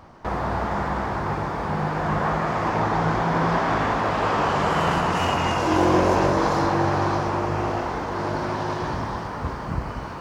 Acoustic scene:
street